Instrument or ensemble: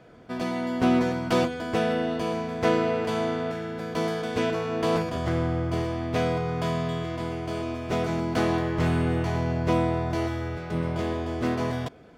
acoustic guitar